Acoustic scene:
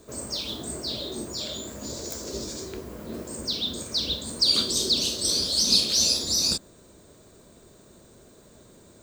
park